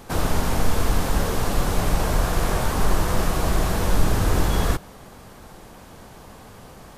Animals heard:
Hermit Thrush